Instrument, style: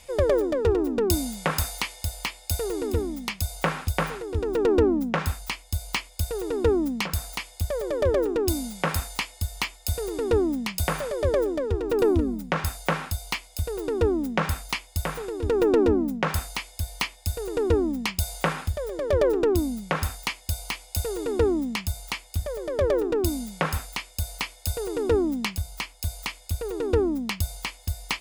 drum kit, latin